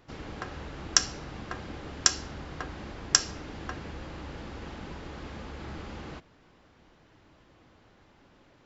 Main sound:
valve